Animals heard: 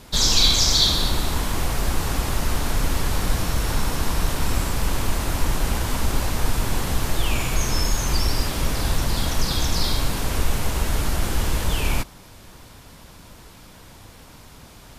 Brown Creeper, Ovenbird, Veery